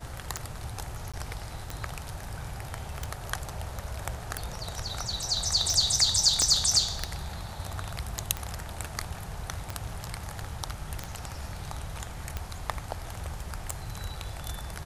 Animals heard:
Black-capped Chickadee, Ovenbird